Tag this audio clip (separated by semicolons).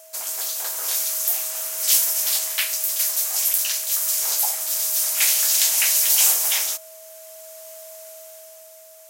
ambient; bath; bathroom; shower; stereo; water; wc